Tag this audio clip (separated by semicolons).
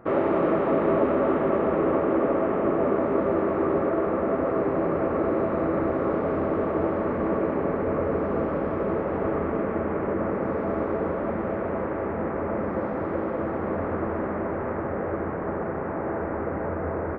ambient; artificial; digital; divine; dream; dreamy; drone; evolving; experimental; freaky; granular; multisample; organ; pad; reaktor; smooth; soundscape; space; sweet; synth